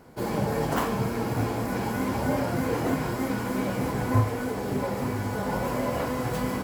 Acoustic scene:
cafe